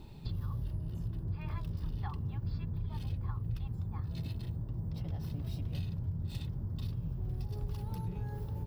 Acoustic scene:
car